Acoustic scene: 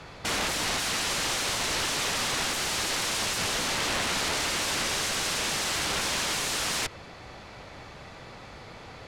crowded indoor